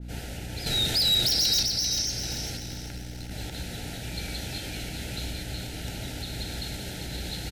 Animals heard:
Black-throated Blue Warbler, Downy Woodpecker